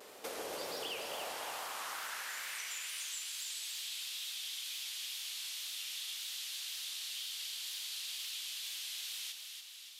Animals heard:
Blackburnian Warbler, Red-eyed Vireo